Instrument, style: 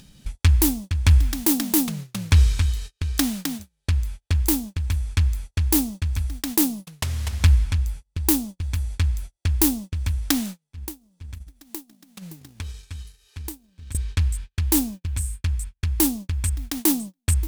drum kit, rock